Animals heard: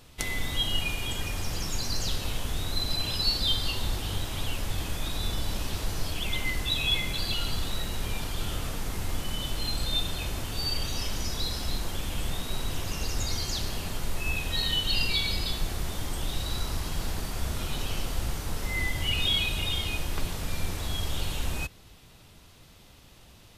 Chestnut-sided Warbler, Eastern Wood pewee, Hermit Thrush, Red-eyed Vireo